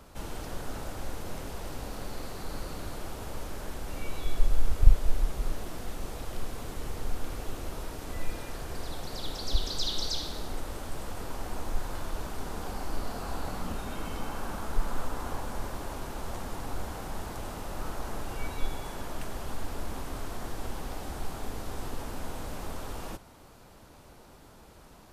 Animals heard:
Ovenbird, Pine Warbler, Wood Thrush